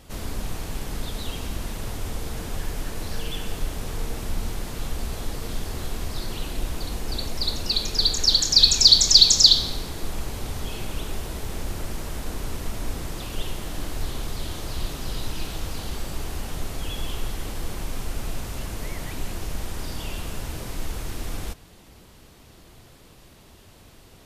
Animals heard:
Ovenbird, Red-eyed Vireo